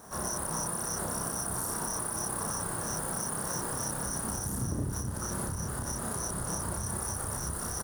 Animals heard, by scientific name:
Eumodicogryllus bordigalensis